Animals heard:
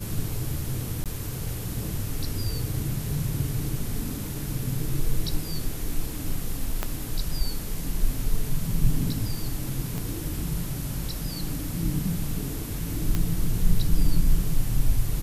Rock Wren